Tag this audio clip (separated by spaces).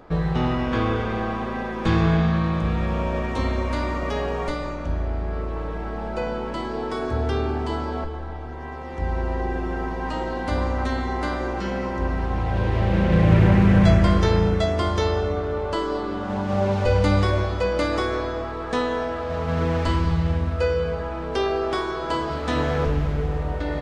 ambiance scary synth background piano game song retro ethereal 16bit music airy